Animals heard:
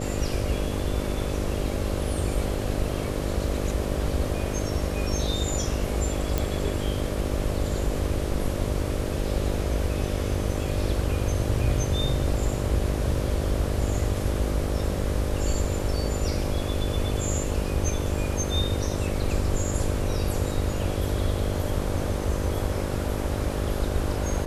Song Sparrow, unidentified bird